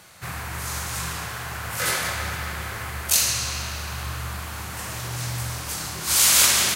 inside the well
stereo recording of dual mics lowered 10 meters into late 19th century water filled stone well next to abandoned mansion in Winchester, Kentucky. only processing : normalization. mic used : cheap MM-BSM-7 (Panasonic 61 Series) Miniature Stereo Binaural Mics with Sony minidisk recorder.